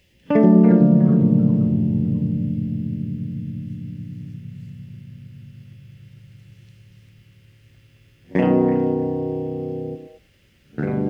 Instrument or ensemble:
electric guitar